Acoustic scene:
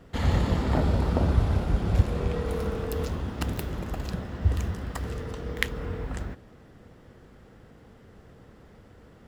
residential area